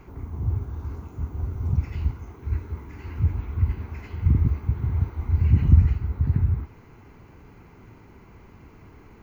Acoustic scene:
park